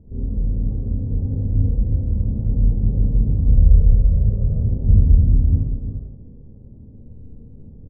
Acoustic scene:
car